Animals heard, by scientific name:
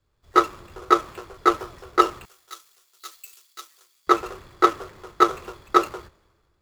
Boana faber, Boana leptolineata, Elachistocleis bicolor, Sphaenorhynchus surdus